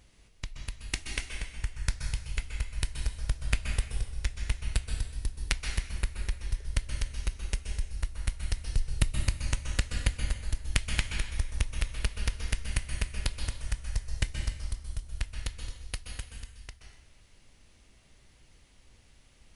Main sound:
clapping